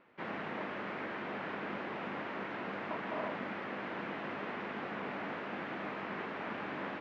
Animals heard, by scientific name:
Chorthippus mollis